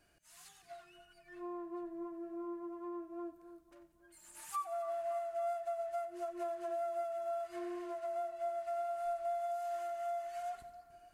Kaval Play 15
Recording of an improvised play with Macedonian Kaval
Acoustic, Instruments, Kaval, Macedonian